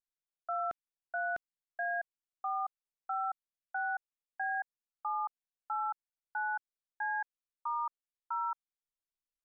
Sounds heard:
telephone, alarm